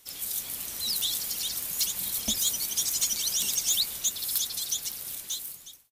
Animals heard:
Mariqua Sunbird